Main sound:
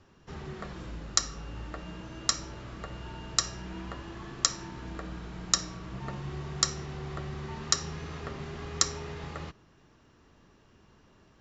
valve